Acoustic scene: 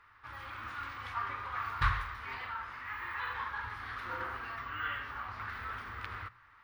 cafe